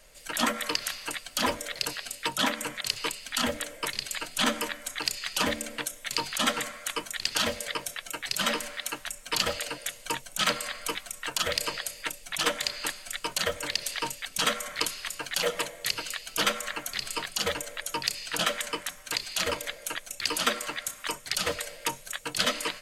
Clocks Ticking
clock, grandfather-clock, tic, ticking, tick-tock